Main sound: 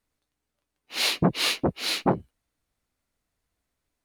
sniff